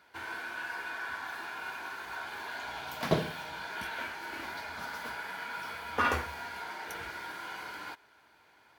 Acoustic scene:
restroom